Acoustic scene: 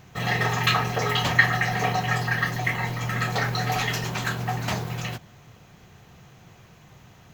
restroom